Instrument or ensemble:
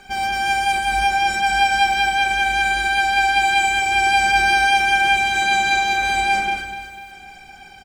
cello